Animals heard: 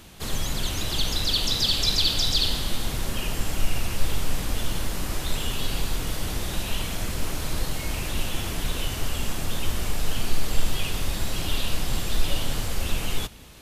Black-and-white Warbler, Brown Creeper, Ovenbird, Red-eyed Vireo